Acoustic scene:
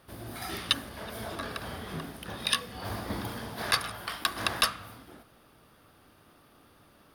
restaurant